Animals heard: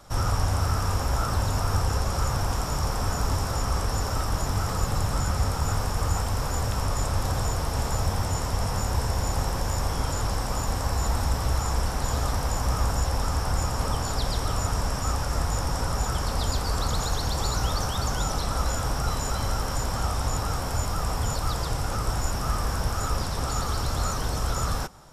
American Crow, American Goldfinch